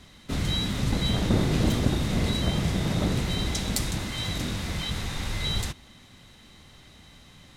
Crickets Rain and Thunder
Field recording of rain crickets and some thunder in the country